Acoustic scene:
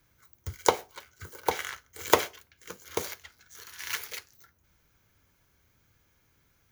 kitchen